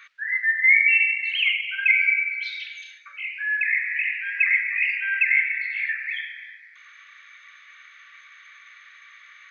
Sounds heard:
bird, wild animals, animal